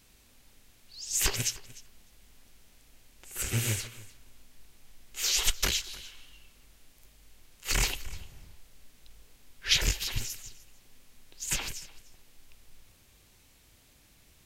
Some electricity flashes.